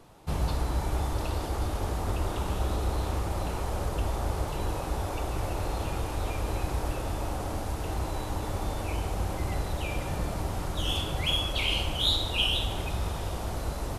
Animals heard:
Baltimore Oriole, Scarlet Tanager